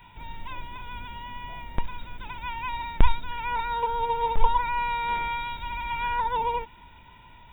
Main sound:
mosquito